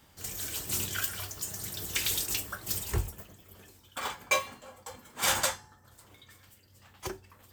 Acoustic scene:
kitchen